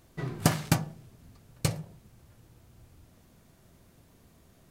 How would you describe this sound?
Popcorn popping in a microwave.